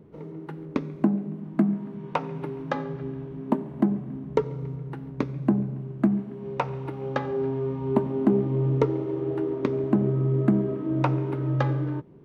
Could be a calm scene before an ambush, before a big revolt, or a stealth level of a game.
Heavily processed and slowed down flute from JamieWilson1112, at various pitch to multiply the layers:
And processed bongo samples from the pack of KJose: